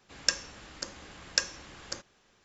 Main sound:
valve